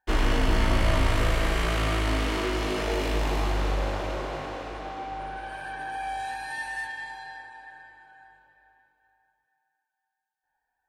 Horror Hit 4
Produced in FL Studio using various VSTs
suspense, drama, scary, soundtrack, ambient, thrill, sinister, soundscape